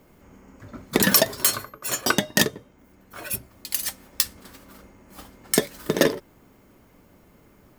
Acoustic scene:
kitchen